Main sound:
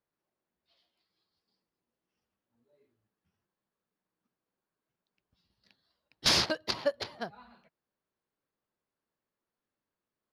cough